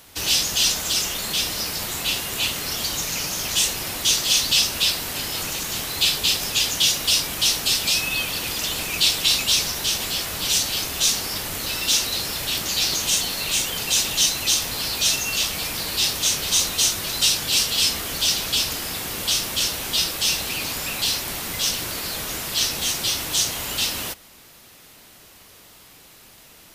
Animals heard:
Blue-naped Mousebird, Mocking Cliff-Chat